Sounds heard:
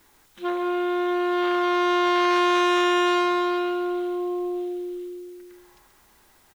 wind instrument and woodwind instrument, musical instrument, music